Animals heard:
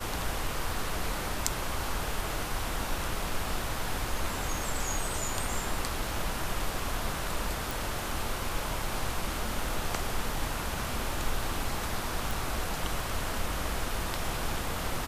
Blackburnian Warbler